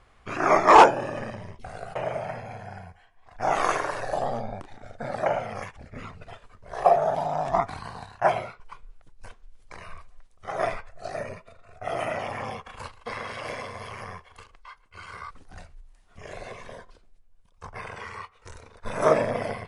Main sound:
dog bark